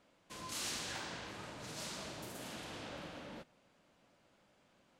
steel factory010
Unprocessed stereo recording in a steel factory.
industrial, noise